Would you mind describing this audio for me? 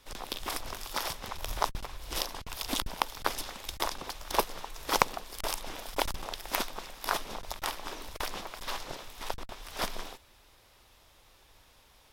footsteps in forest
Footsteps in the forest
feet, foot, footstep, footsteps, forest, in-the-forest, leaves, litter, step, steps, Step-walking, tree, walk